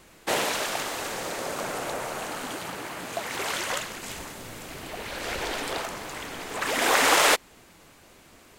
Baltic Sea
Balticsea, beach, sea, shore, water, waves